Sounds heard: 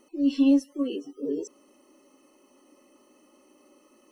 female speech and woman speaking, speech, human voice